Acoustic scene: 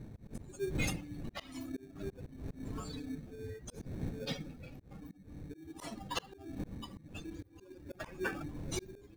restaurant